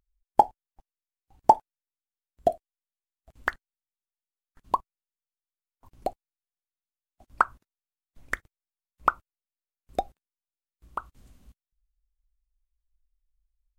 BUBBLES POPPING
Raw sound
I made some popping noises recorded them with Stereo Matched Oktava MC-012 Cardioid Capsule XY Array.
bubble, cartoon, environmental-sounds-research, field-recording, human-sound, sound-effect